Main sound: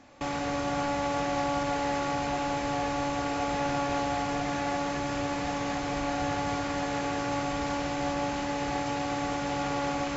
fan